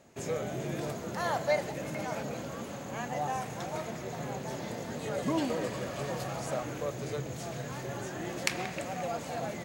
crowd cars town square cuba1
crowd cars traffic town square cuba